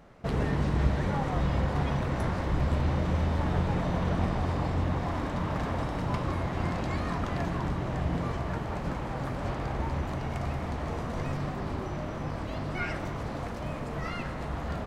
Katuhäly, aukio / Street in the city, square in the center of Helsinki, people, trams, traffic
Kolmen Sepän aukio Helsingissä 2000-luvulla. Monikielistä, etäistä puheensorinaa, askeleita, raitiovaunuja. Taustalla autoliikennettä ja vaimeaa musiikkia.
Äänitetty / Rec: Zoom H2, internal mic
Paikka/Place: Suomi / Finland / Helsinki
Aika/Date: 30.07.2008
Katu, Soundfx, Finnish-Broadcasting-Company, Street, Tram, Finland, City, Field-Recording, Suomi, Yle, Traffic, Kaupunki, Yleisradio, Tehosteet